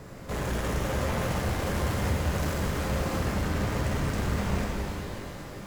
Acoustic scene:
residential area